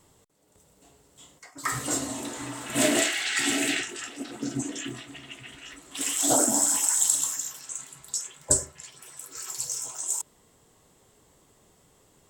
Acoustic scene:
restroom